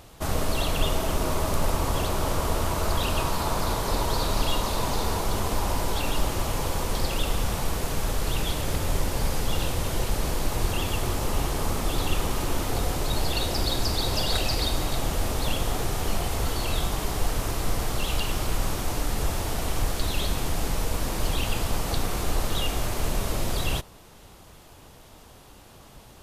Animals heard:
Ovenbird, Red-eyed Vireo